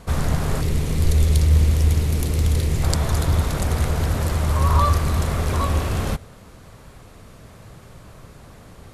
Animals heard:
Canada Goose